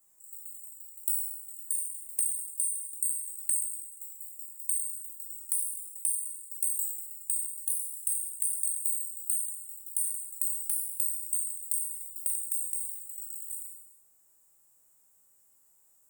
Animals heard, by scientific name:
Decticus albifrons